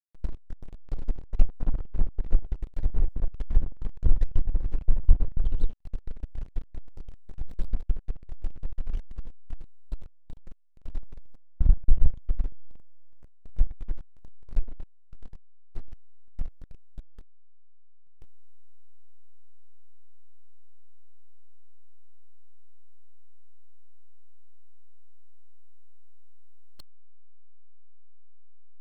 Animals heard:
Hawaii Amakihi